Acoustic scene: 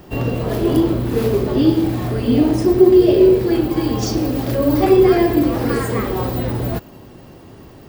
crowded indoor